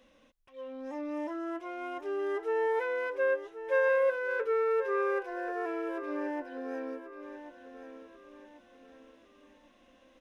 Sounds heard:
wind instrument and woodwind instrument, musical instrument, music